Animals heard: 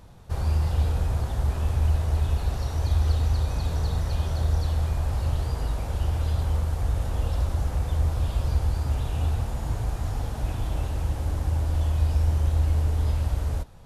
Ovenbird, Red-eyed Vireo